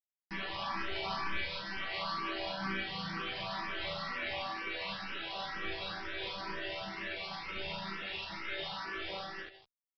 Granulated and comb filtered metallic hit
metal, grain, comb